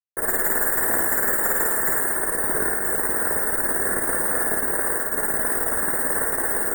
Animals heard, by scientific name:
Decticus albifrons